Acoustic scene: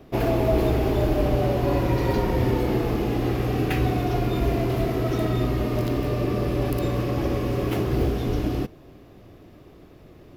subway